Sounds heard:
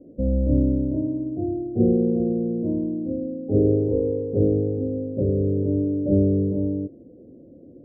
piano, keyboard (musical), musical instrument, music